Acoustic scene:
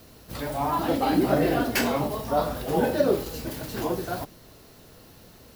crowded indoor